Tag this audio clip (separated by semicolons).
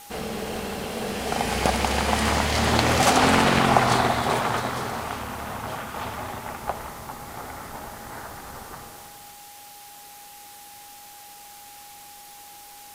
arrive; gravel; leave; van